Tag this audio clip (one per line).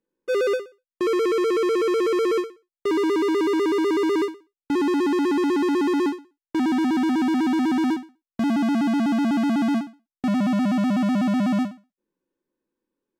phone
game
movie
synth
telephone
ringing